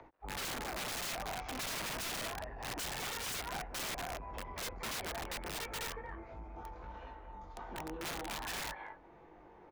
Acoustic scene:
car